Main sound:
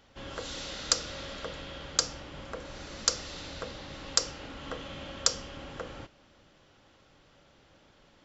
valve